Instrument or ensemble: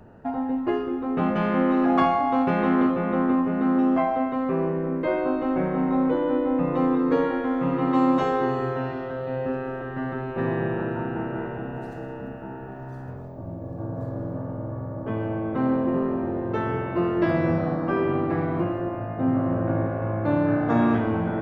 solo piano